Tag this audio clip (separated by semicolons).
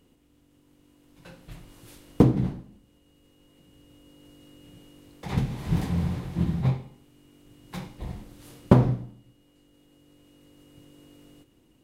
Drag; Pull